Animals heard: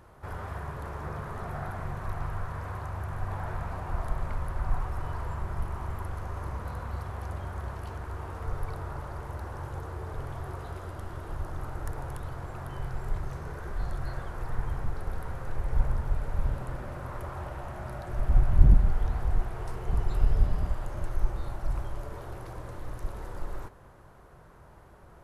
Red-winged Blackbird, Song Sparrow